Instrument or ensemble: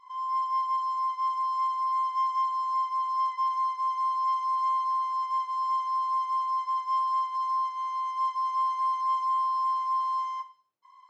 baroque alto recorder